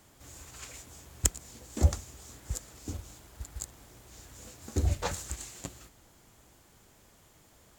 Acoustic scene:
kitchen